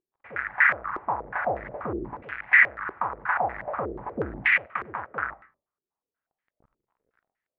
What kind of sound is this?
xKicks - Hummer
There are plenty of new xKicks still sitting on my computer here… and i mean tens of thousands of now-HQ distorted kicks just waiting to be released for free.
bass-drum, drum, hardcore, kick, distortion, hardstyle, distorted, techno, kickdrum, bass, bassdrum, gabber, beat, hard